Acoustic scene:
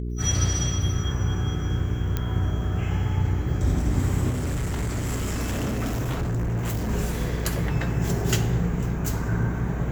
elevator